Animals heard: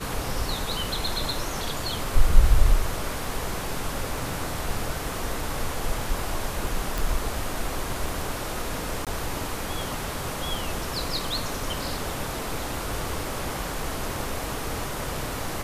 Fox Sparrow